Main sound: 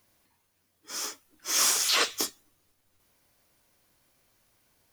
sniff